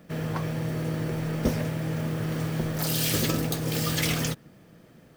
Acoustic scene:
kitchen